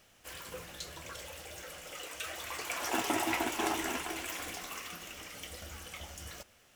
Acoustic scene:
restroom